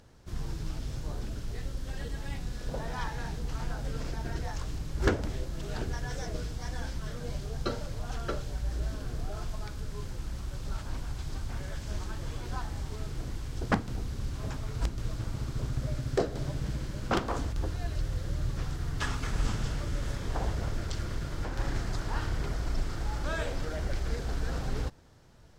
20070616 040101 jakarta sunda kepala haven
Kepla harbour in Jakarta, Indonesian people loading 50 kg cement bags onto a boat. Java, Indonesia.
- Recorded with iPod with iTalk internal mic.
field-recording, harbour